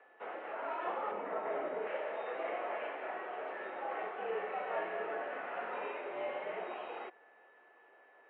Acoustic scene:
subway station